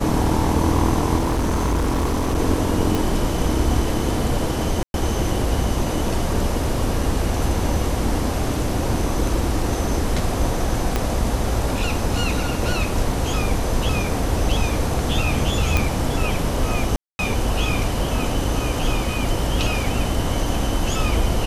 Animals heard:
Brown Jay